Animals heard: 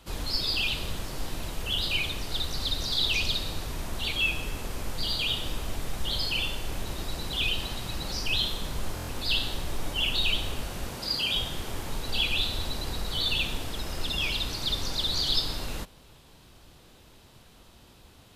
Black-throated Green Warbler, Dark-eyed Junco, Ovenbird, Red-eyed Vireo